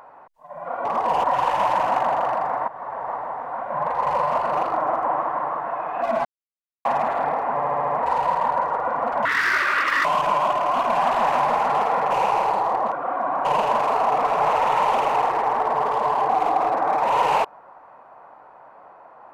hypnotic line
A flowerloop remix:
This is a rather soft sound with a chill tone. Here I used primarily reverb.